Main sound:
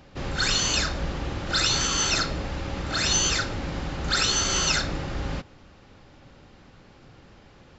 slide rail